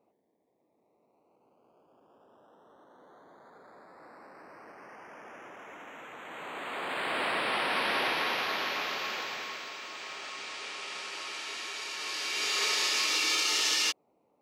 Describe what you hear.
Riser Cymbal 01
Riser made with Massive in Reaper. Eight bars long.
edm, riser, trance